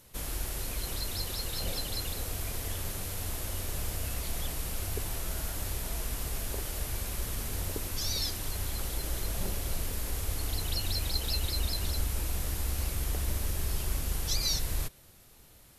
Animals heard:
Hawaii Amakihi